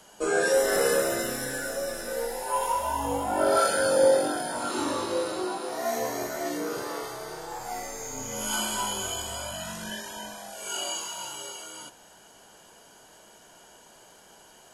07 barreau bunker x-noise + Corpus + Z-noise
strange sound design, futuristic bassline (maybe). sixth step of processing of the bunker bar sample in Ableton.
Added Waves' X-noise and Z-noise, as well as Ableton's Corpus.
sound-design, glitch, sounddesign, inhuman, fx, strange, future, sfx, bassline